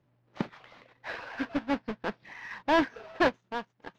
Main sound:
laughter